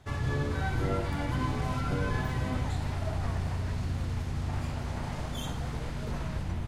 Recording of the carousel at the National Mall in DC. Recorded with a Zoom H4n.